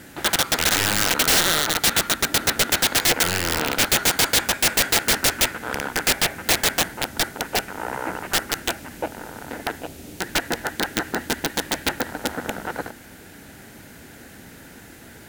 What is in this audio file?
fulmars June2006
sony ecm-ms907,sony mindisc; fulmars landed beside the microphone
fieldrecording, fulmars, nature